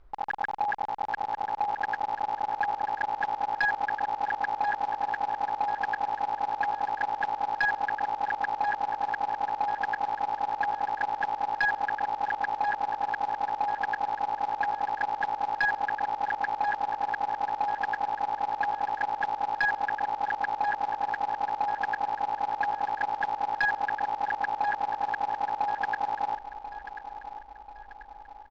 This sound is the result of overlaying a lot of fast click-tracks, in order to create a "wall of sound". I wanted it to sound like an old-timey science-fiction background, in which you'd hear computers churning out random things, made to sound and look as cold as possible.
12 very fast click-tracks (300bpm, 20 beats per mesure, each click is 10 milliseconds, and the sound used is a "ping") + 1 slow click-track (60bpm so 1 beat per second, 4 beats per mesure to give it a musical undertone, each click is 100 milliseconds and the sound is still a "ping") were overlayed with random delays: you can identify the pattern, but it doesn't sound regular.
Made using only Audacity.